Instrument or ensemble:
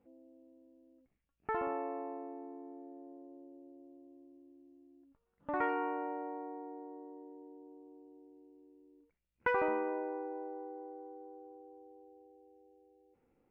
electric guitar